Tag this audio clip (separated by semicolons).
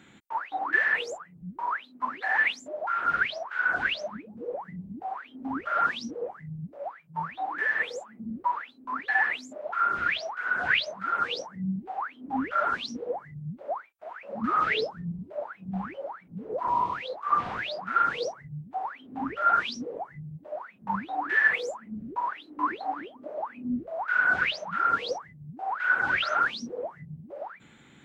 modern; techno; synth; electronika; loop; music